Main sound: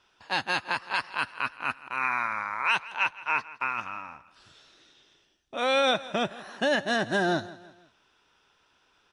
laughter